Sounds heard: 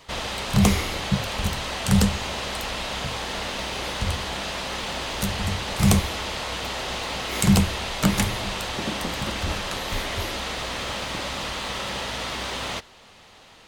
keyboard typing